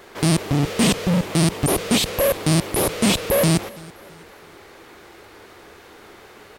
Similar to other electronic percurrion loops in the pack, but a bit more glitchy.
Made with a Mute Synth 2.